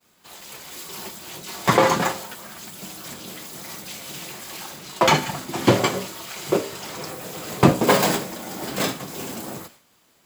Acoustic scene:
kitchen